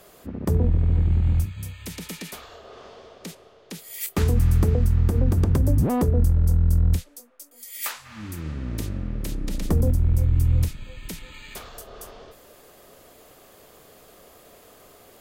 130bpm - FLStudio - 12 instruments
Features:
Thick, heavy 808 bass
sci-fi sfx/ambience
808 kick
short tick (hihats)
reverse cymbal
reverberating (echo/delay) clap
long breaths
light synth melody
beat, dark, synth, techno